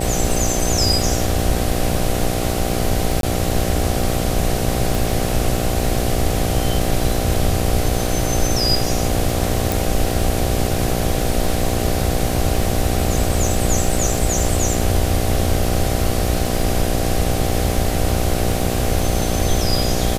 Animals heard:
Black-and-white Warbler, Black-throated Green Warbler, Hermit Thrush, Ovenbird